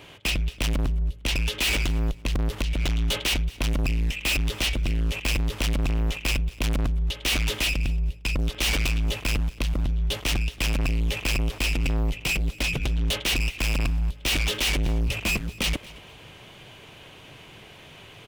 DestructoBreak3 LC 120bpm
breakbeat, distorted